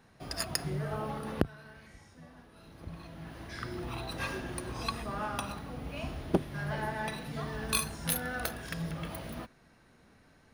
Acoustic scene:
restaurant